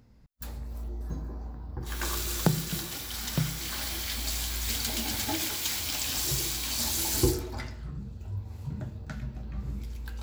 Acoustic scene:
restroom